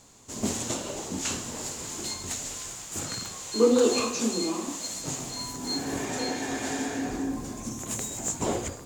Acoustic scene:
elevator